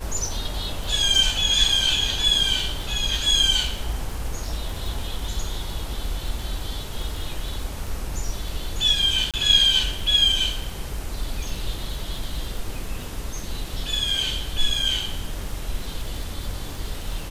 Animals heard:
Black-capped Chickadee, Blue Jay